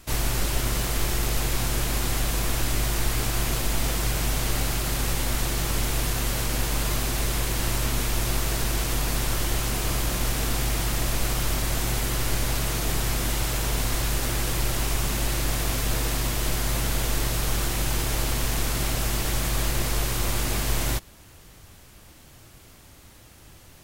ECU-(A-XX)12+
ATV Running Mode
ATV, Mode, Running